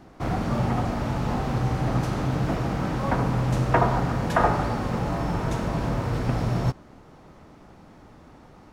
Thailand Karon skyline day from 2nd floor balcony distant traffic haze and construction banging